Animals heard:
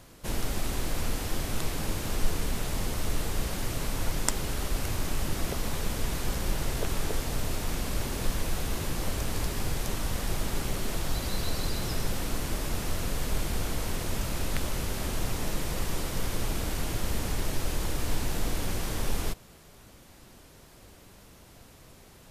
Yellow-rumped Warbler